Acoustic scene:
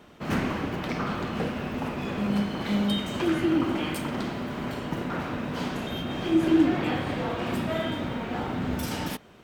subway station